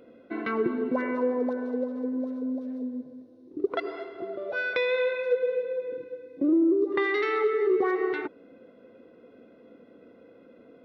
Wah Wah 6
Easy song, with using guitar effect Wah wah
chord, Echo, electrik, Experimental, Guitar, melody, Noise, Reverb, Solo, Wah